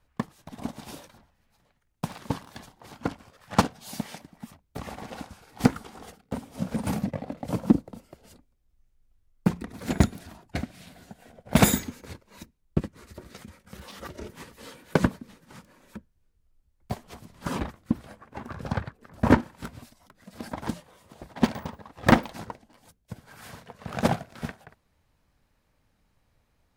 drawer wood open close searching through junk for keys rattle1
close, drawer, junk, keys, open, rattle, searching, through, wood